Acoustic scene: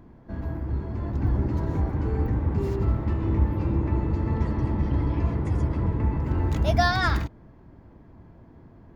car